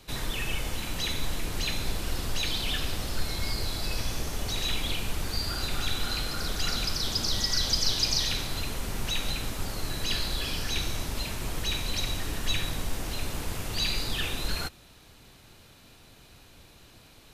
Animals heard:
American Crow, American Robin, Black-throated Blue Warbler, Eastern Wood pewee, Hermit Thrush, Ovenbird